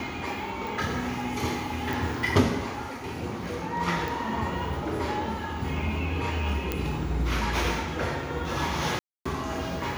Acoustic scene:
crowded indoor